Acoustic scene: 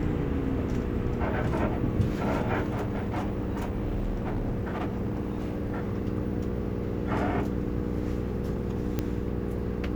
bus